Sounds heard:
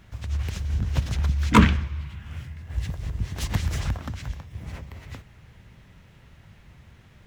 door open close, footsteps